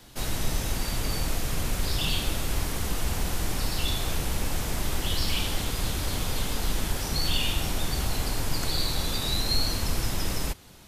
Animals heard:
Black-throated Green Warbler, Eastern Wood pewee, Ovenbird, Red-eyed Vireo, Winter Wren